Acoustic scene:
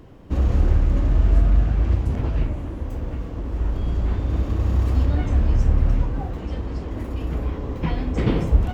bus